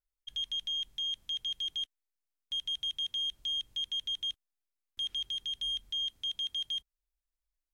keyfob beeps
This is a recording of one of those keyfobs that you whistle to and to make it beep so you can find it. Came from Target. Recorded on a ipod touch 3G with Blue Mikey Stereo microphone using FiRe app.